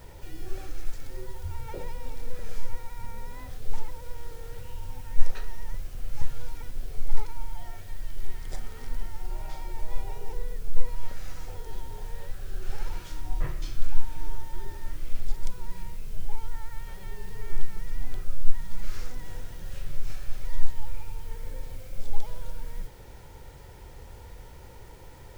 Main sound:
mosquito